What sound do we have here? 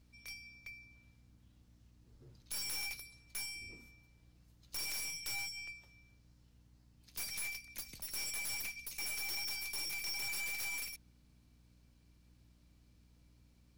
bell ringing
I'm shaking a small hand bell to no rhythm in particular
bell, chime, ring, ringing